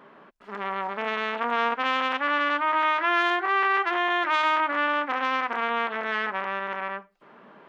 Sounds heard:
trumpet, brass instrument, musical instrument, music